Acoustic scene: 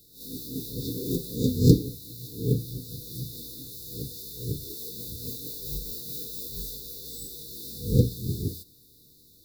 kitchen